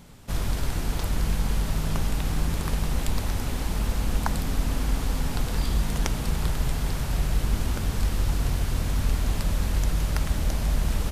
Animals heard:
Hairy Woodpecker